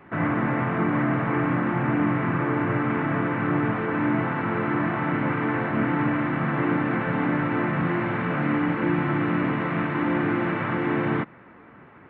Ambience 08. Part of a collection of synthetic drones and atmospheres.
ambient, drone